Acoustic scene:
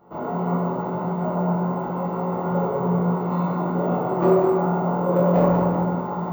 cafe